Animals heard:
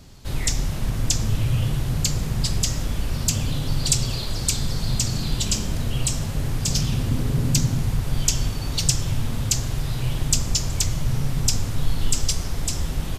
Ovenbird, Red-eyed Vireo